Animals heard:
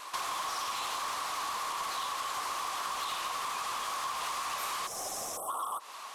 Red-eyed Vireo